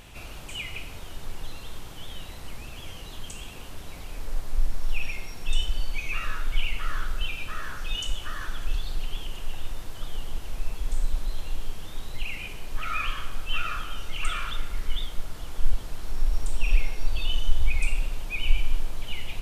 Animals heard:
American Crow, American Robin, Black-throated Green Warbler, Eastern Wood pewee, Rose-breasted Grosbeak